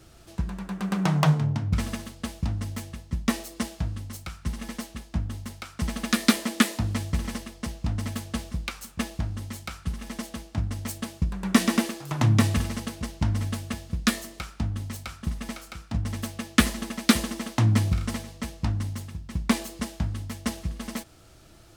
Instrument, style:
drum kit, latin